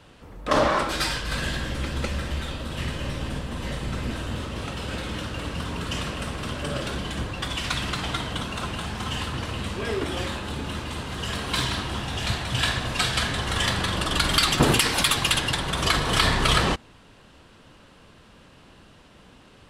Pegasus starting
Restored 1929 Model A Ford truck starting up. The vehicle was used as a bookmobile in Everett, Washington from 1929 to 1950.